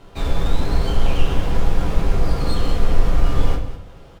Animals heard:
Eastern Wood pewee, Red-eyed Vireo